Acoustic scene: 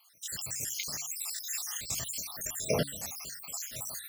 kitchen